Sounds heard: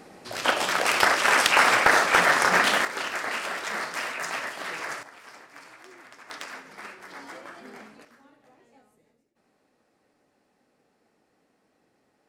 applause, human group actions